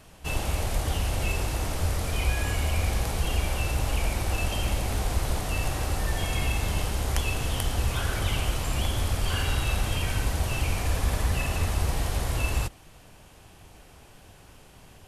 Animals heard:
Scarlet Tanager, Wood Thrush, unidentified bird